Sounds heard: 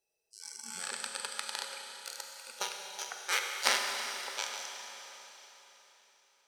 squeak